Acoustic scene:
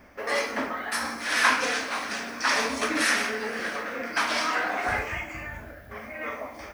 cafe